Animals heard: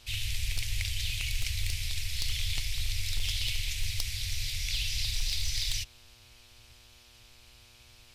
Ovenbird, Red-eyed Vireo